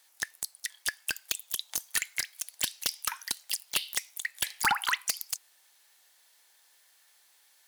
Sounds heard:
drip, liquid